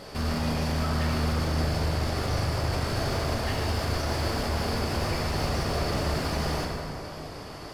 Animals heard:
Common Grackle